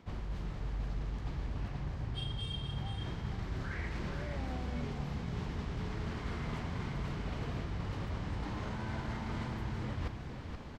PARIS TRAFFIC AND FTS
Crowds of tourists recorded by the side of Notre Dame in Paris.
crowd, footsteps, paris, traffic